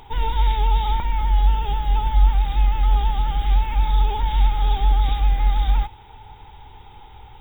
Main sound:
mosquito